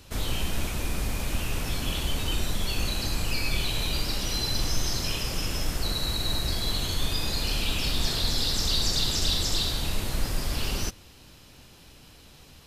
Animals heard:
Black-throated Blue Warbler, Ovenbird, Red-eyed Vireo, Tufted Titmouse, Winter Wren